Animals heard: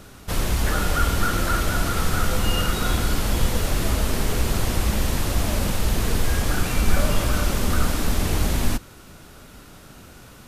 American Crow, Hermit Thrush